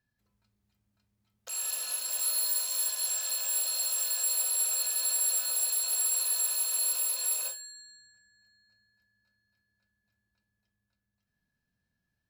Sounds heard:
alarm, clock, mechanisms